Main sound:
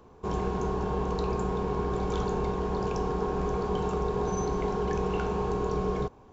pump